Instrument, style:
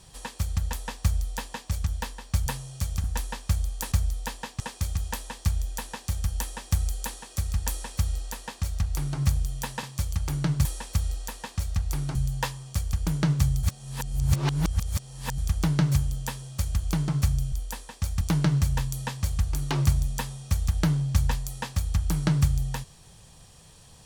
drum kit, afrobeat